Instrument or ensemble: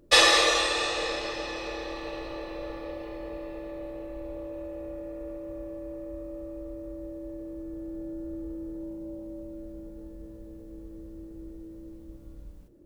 clash cymbals